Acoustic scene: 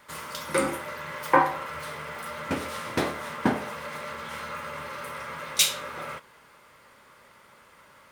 restroom